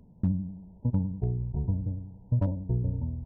bass weird
acoustic guitar with in-the-hole pickup.
recording slowed down and two octaves lower.
source for drone uploaded the same day to here.
guitar, acoustic, manipulation, snippets